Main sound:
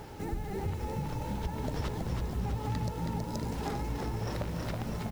mosquito